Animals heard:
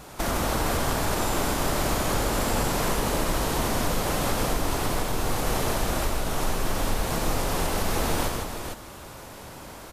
Golden-crowned Kinglet